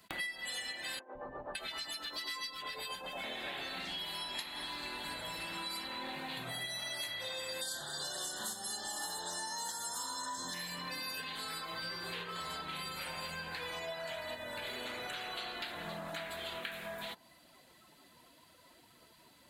Westminster - Busker in station
london, department, ambiance, field-recording, ambience, store, binaural